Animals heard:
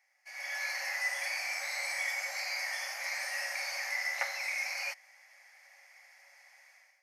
Hauxwell's Thrush